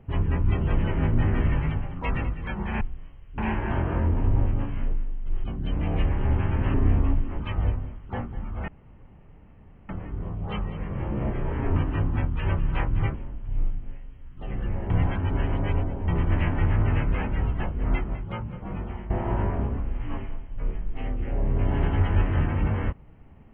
What if V'ger Spoke?
This emulates the ambient noise of a planet sized computer and its associated gargantuan processes. I aimed for a "What if" scenario. What if V'ger could speak to other similar artificial entities of enormous size and complexity.
Originally recorded on Zoom H2. The sound was originally a styrofoam take-out container which I pressed down on and released several times. I then filtered it.
alien, aliens, alternative, background, computer, dimensional, eerie, fiction, odd, otherworldly, planet, planets, plastic, science, science-fiction, sci-fi, scifi, sfx, sounds, strange, weird, zoom